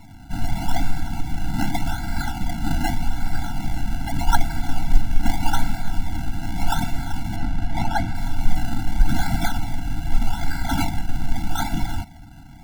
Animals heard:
American Crow, Red-eyed Vireo